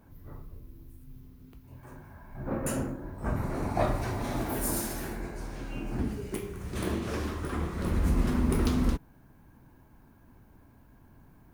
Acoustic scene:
elevator